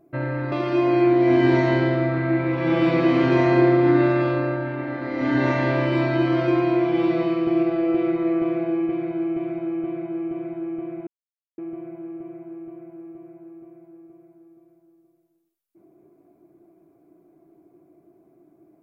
PianoAbstract02 reverseComposition ubik
I didn't know what to call this sample.. so I just called it what it was. This started out as a piano score I wrote earlier today.. and I really liked the melody and wanted to use it in a song so I rendered out a variation of it with alot of effects and bits and pieces of itself reversed and arranged in my own strange way for TheFreeSoundProject, lol.
delay, echo, effect, experimental, fx, melody, piano, processed, reverb, reversed, reversed-piano, soundeffect, synth, synthesizer, weird